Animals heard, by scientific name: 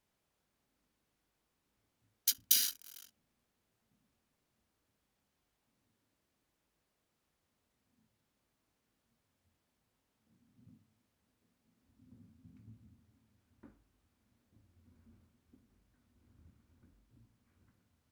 Arcyptera tornosi